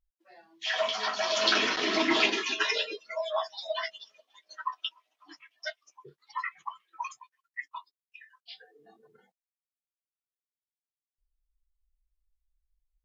Vocaroo 21 Dec 2022 19 46 31 CST 1iohMmVrw0mW
Just me peeing.